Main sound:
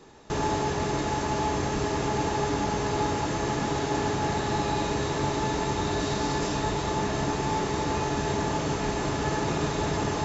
fan